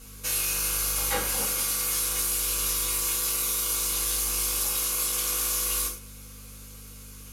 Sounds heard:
coffee machine, running water